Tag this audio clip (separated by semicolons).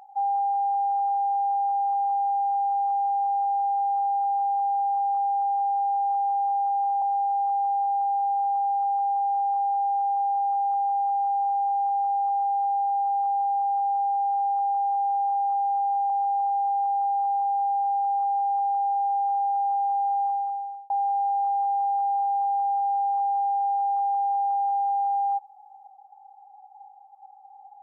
electric; sound; synthetic